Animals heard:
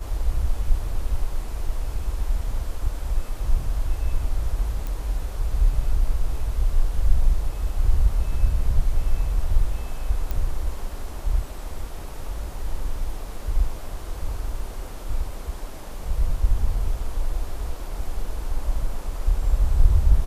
Golden-crowned Kinglet, Red-breasted Nuthatch